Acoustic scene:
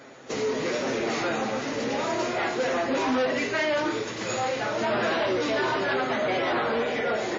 crowded indoor